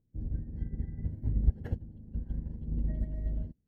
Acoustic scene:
car